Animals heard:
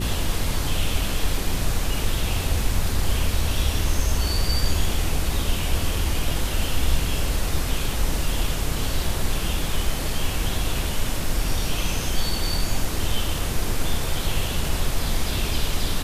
Black-throated Green Warbler, Ovenbird, Red-eyed Vireo